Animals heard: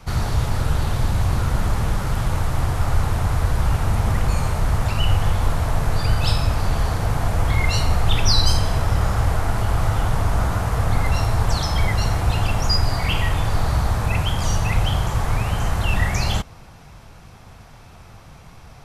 Gray Catbird, Northern Cardinal